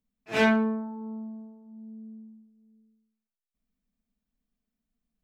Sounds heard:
bowed string instrument, musical instrument, music